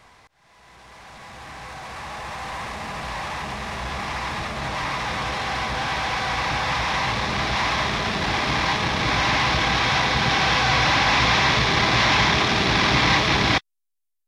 STM1 Uprising 6
Over processed drone. Swells to a jumble of squeals and screeches and suddenly stops.